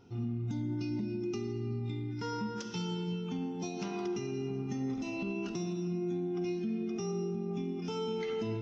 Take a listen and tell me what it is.
I created this loop with my guitar, 1 track with Reverb effect in Audacity
Take Care,